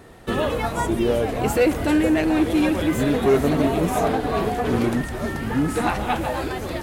gratiferia 02 - quinta normal
Gratiferia en la Quinta Normal, Santiago de Chile. Feria libre, sin dinero ni trueque de por medio. 23 de julio 2011.
santiago, chile, quinta, market, gratiferia, normal, trade